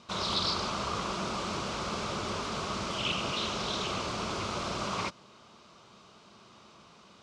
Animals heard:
Hermit Thrush, Hermit Warbler, Orange-crowned Warbler